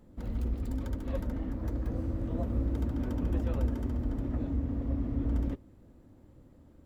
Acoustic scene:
bus